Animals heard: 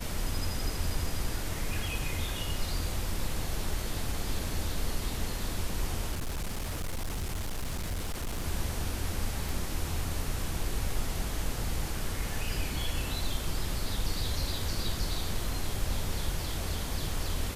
Broad-winged Hawk, Dark-eyed Junco, Ovenbird, Swainson's Thrush